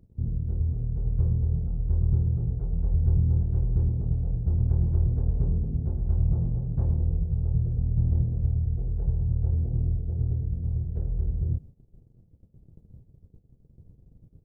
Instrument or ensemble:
bass drum